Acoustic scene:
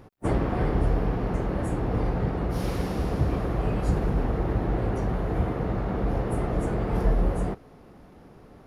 subway